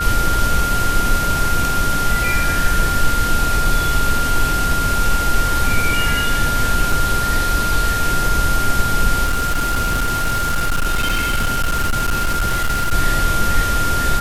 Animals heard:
Blue Jay, Wood Thrush